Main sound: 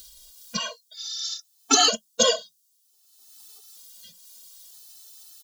cough